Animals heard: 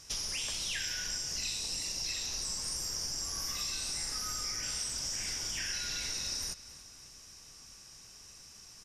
Cobalt-winged Parakeet, Collared Trogon, Screaming Piha